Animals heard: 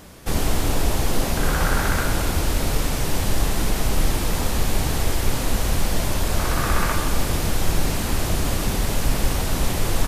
Downy Woodpecker